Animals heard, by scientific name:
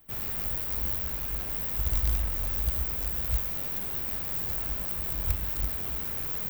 Stethophyma grossum